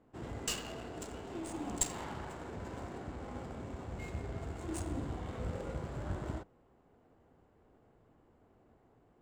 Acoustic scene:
subway station